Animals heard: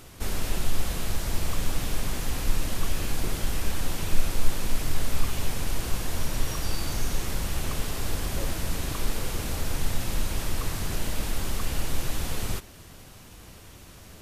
Black-throated Green Warbler